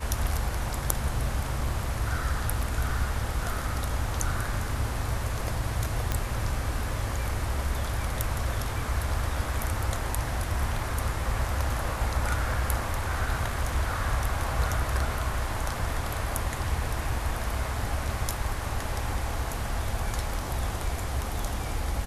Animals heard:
American Crow, Northern Cardinal